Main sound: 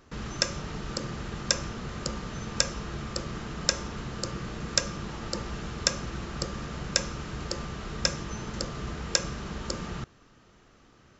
valve